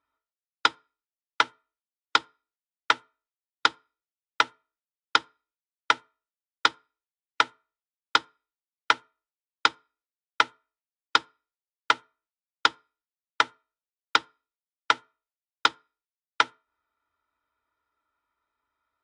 Wooden Wittner metronome at 80 BPM, approx 1 minute duration.